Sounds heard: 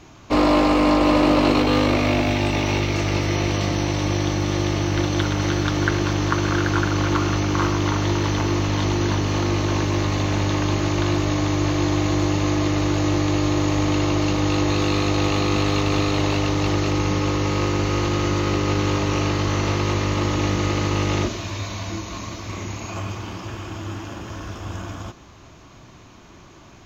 coffee machine